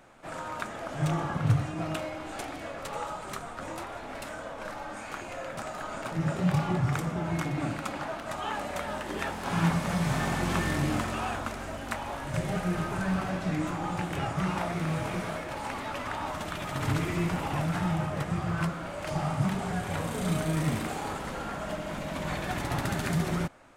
Protest-Recording-1
Protests on the streets of Kerala, India in January 2019
parade, people, political